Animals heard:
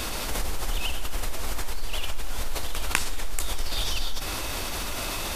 Ovenbird, Red-eyed Vireo